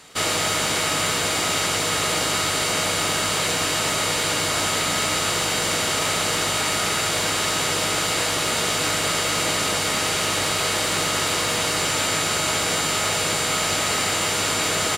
radio noise 1
Radio noise recorded in air band.
icom, noise, ic-r20, 2m-band, radio, airband